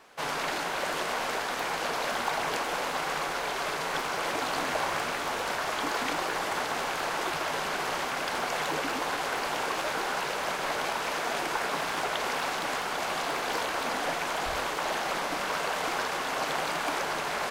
Lithia Creek 05
Running water in Lithia Creek, running through Ashland, OR, USA. Recorded August 1, 2008 using a Sony PCM-D50 hand-held recorder with built-in microphones. Nice range of natural water noise.
ambient, built-in-mic, field-recording, microphone, PCM-D50, running-water, Sony, splash, trickle, urban, water, wikiGong